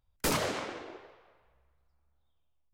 AR15 rifle shot
A powerful AR15 rifle being fired.
ar15, army, firing, gun, gunshot, military, rifle, shooting, shot, weapon